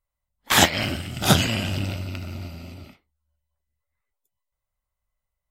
Me growling angrily into my mic to immitate a monster.
monster, horror, creature, beasts, growl